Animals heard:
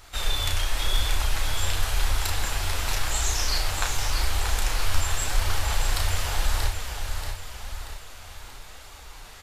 Black-capped Chickadee